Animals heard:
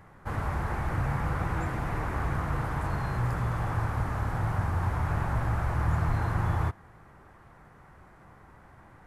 Black-capped Chickadee